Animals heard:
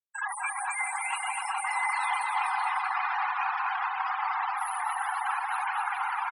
Chestnut-capped Brushfinch, Yellow-backed Oriole